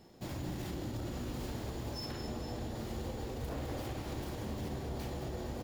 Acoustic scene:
elevator